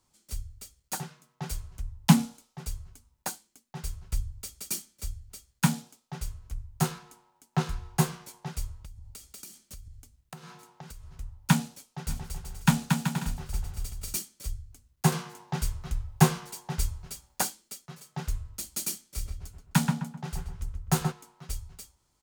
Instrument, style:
drum kit, neworleans